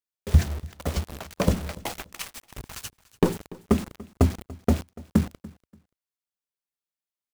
Footsteps Wooden Stairs 3
I'm walking up or down wooden stairs. A bit of wooden cracking can be heard. Recorded with Edirol R-1 & Sennheiser ME66.
running, run, walk, stairway, footsteps, staircase, cracking, stair, wood, feet, stairs, walking, old, wooden, foot, steps